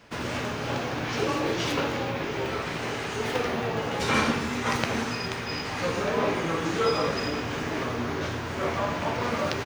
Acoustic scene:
elevator